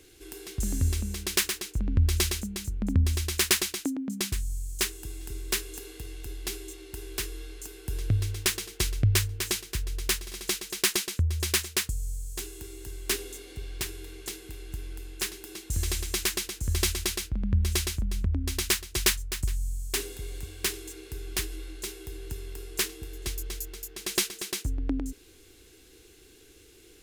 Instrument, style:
drum kit, latin